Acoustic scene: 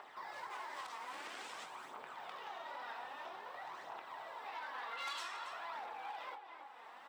residential area